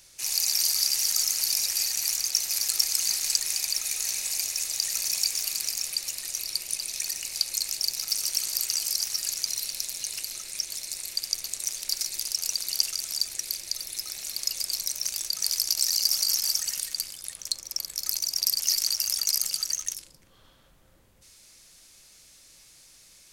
Rain stick 1
Rain stick sound
rain, rainstick, shaker, stick